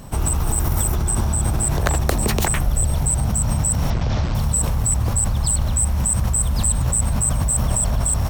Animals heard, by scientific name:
Allonemobius fasciatus